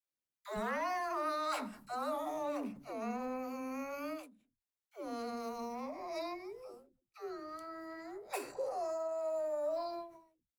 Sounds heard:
crying and sobbing, human voice